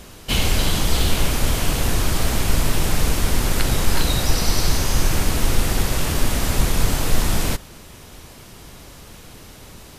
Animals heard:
American Robin, Black-throated Blue Warbler, Ovenbird